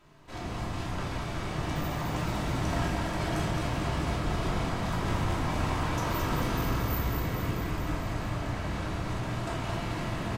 traffic light slow cobblestone intersection Oaxaca, Mexico
Mexico, light, traffic, intersection, slow, Oaxaca, cobblestone